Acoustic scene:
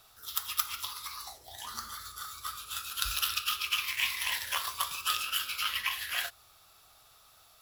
restroom